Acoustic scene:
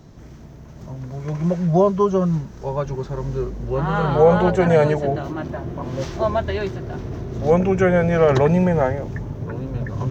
car